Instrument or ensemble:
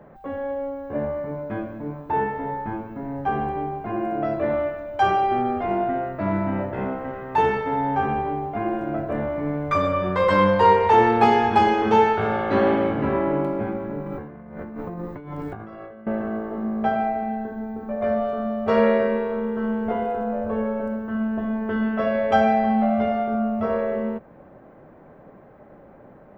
solo piano